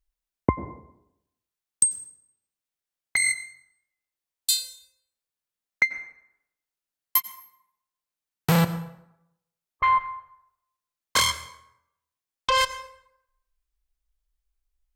Digital UI Buttons Errors Switches Sounds (gs)
Set of digital electronic user interface (also errors and 1 count with acceleration) sounds, synthesized with synthesizer)